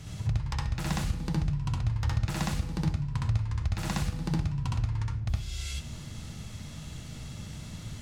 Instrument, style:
drum kit, rock